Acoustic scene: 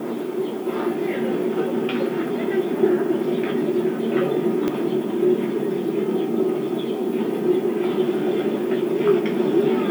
park